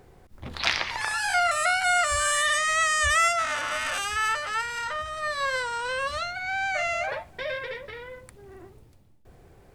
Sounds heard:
squeak